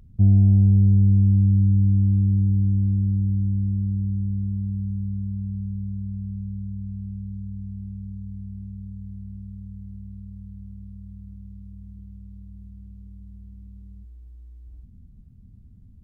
This is an old Fender P-Bass, with old strings, played through a Fender '65 Sidekick amp. The signal was taken from the amp's line-out into the Zoom H4. Samples were trimmed with Spark XL. Each filename includes the proper root note for the sample so that you can use these sounds easily in your favorite sample player.
bass, fender, multisample, string